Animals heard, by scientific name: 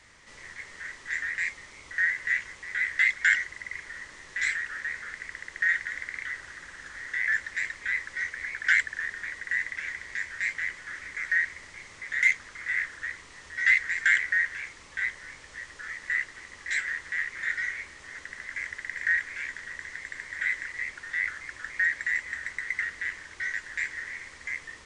Boana bischoffi